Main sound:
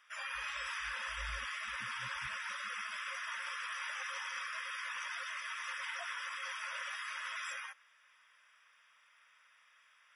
beep or bleep